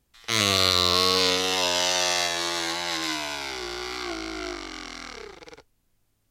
MotorDieing-Plane
small motor against paper, sounds like a motor about to go out.